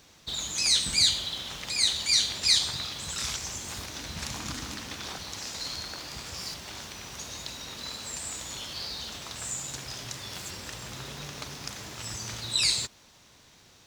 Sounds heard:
bird vocalization and bird call and bird song, bird, wild animals, animal